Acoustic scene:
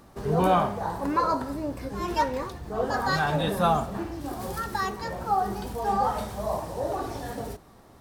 restaurant